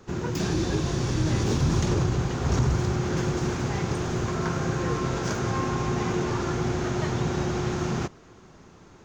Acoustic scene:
subway